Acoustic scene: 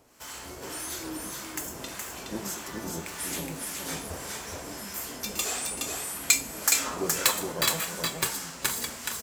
restaurant